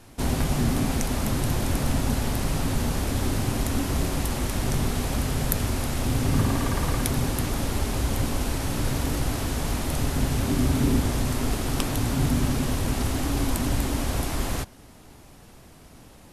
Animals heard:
Downy Woodpecker